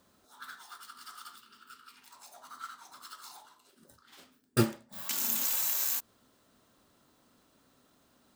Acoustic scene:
restroom